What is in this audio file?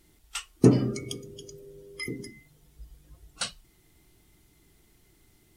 Fluorescent lamp start 10
fluorescent tube light starts up in my office. Done with Rode Podcaster edited with Adobe Soundbooth on January 2012
switch, start, office, light, fluorescent